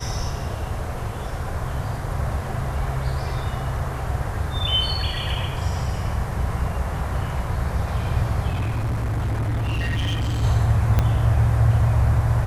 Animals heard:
American Robin, Wood Thrush